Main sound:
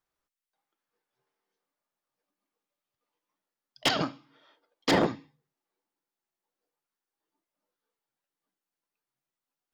cough